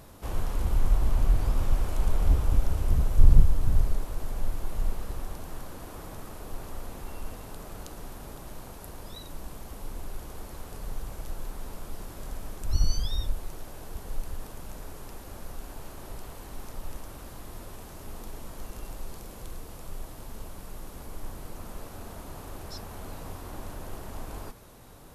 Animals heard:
Hawaii Amakihi